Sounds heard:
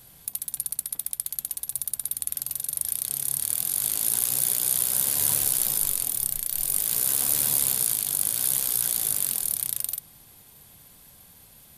bicycle, vehicle